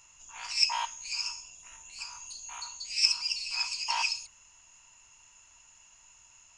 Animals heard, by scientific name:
Dendropsophus minutus, Dendropsophus nanus, Physalaemus albonotatus, Scinax fuscovarius